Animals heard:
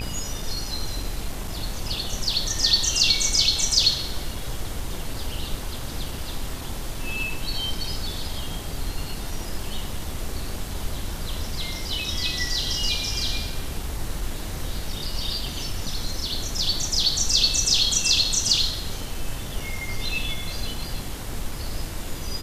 Hermit Thrush, Mourning Warbler, Ovenbird, Red-eyed Vireo